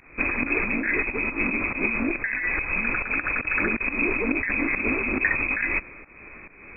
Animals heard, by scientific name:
Boana bischoffi, Leptodactylus latrans, Sphaenorhynchus surdus